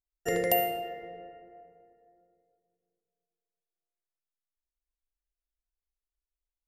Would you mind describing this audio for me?
Game - UI - Upgrade Sound
UI, Upgrade